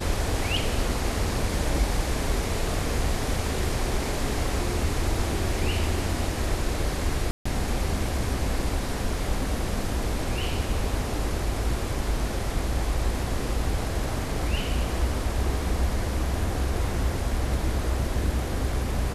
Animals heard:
Great Crested Flycatcher